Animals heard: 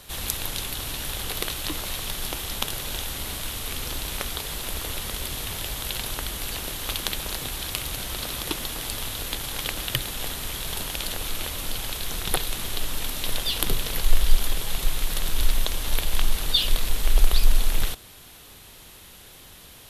Hawaii Amakihi